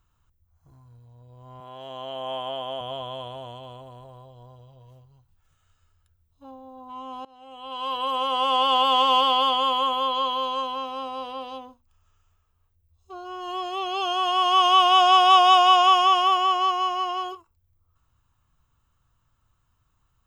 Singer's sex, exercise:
male, long tones